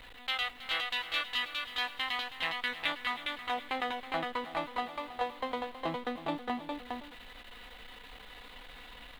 TR LOOP 0407
loop psy psy-trance psytrance trance goatrance goa-trance goa